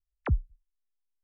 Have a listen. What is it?
ambient psy goa kick 2 (bass 65 hz)
goa, psychill, drum, kick, bass, bassdrum, bd, psybient, ambient, psy